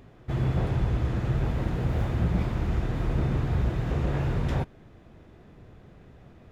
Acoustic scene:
subway